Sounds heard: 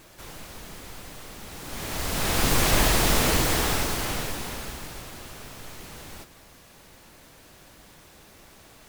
waves and surf, ocean, water